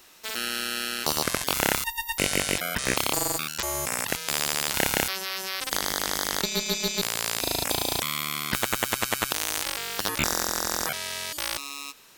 generated with surge synthesizer and a random note generator
thanks for listening to this sound, number 527300